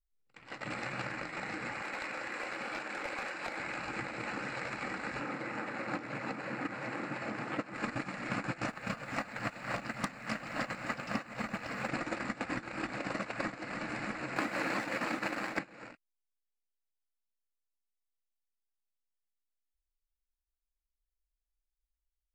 I recorded myself using a hand-grinder to grind come coffee beans, but it works for nearly any sort of grinding sound. Good for videos with machines and such.